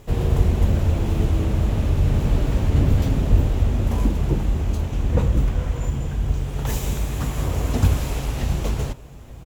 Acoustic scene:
bus